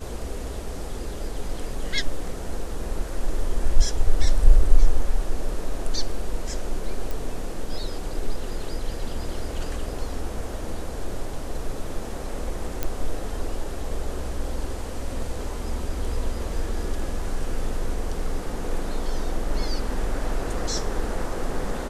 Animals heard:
Hawaii Amakihi